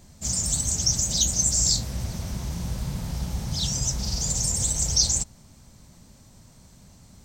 European Goldfinch bird
Recorded with Sound Devices 302 + 2x Primo EM172 Omnidirectional mics. This recording is perfectly looped
bird, birdsong, field-recording, nature